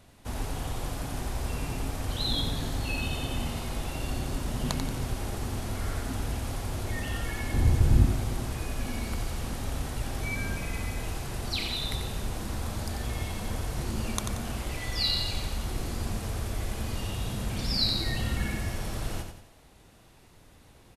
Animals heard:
Blue-headed Vireo, Wood Thrush